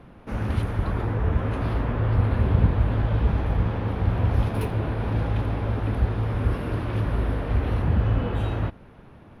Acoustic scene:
residential area